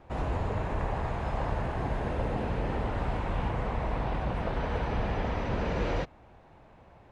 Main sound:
airplane